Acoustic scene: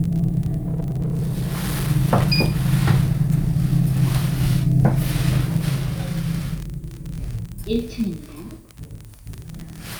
elevator